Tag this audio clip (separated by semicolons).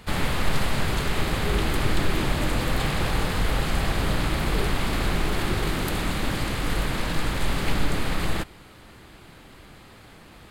binaural; city; rain; rain-storm; street; thunder